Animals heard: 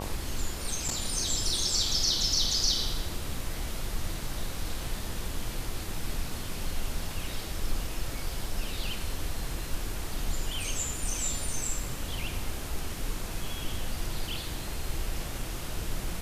Blackburnian Warbler, Eastern Wood pewee, Ovenbird, Red-eyed Vireo